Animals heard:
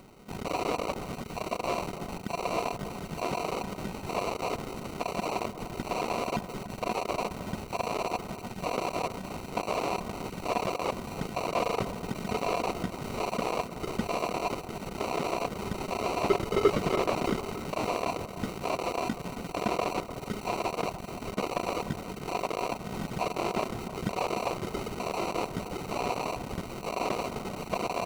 Ovenbird, Red-eyed Vireo, Unknown Mammal